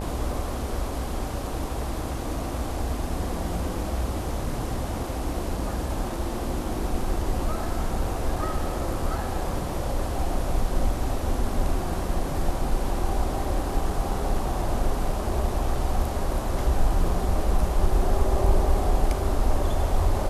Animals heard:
Canada Goose